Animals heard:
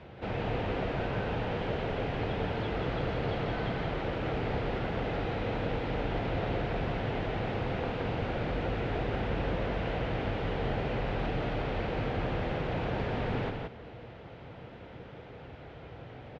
American Crow, Ovenbird